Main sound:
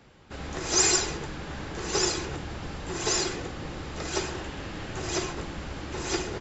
slide rail